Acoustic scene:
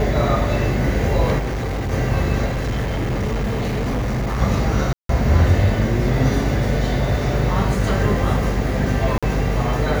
crowded indoor